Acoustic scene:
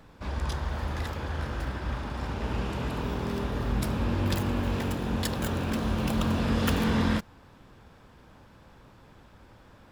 street